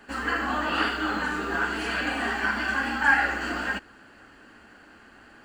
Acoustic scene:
crowded indoor